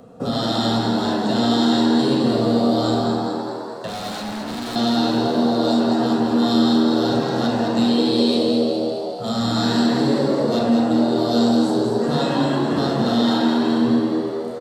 Thai Buddhist Monk Chant
field-recording of a Thai Buddhist prayer. Recorded on iPhone 6 and post-processed with Ozone 4. Contains male and female voices.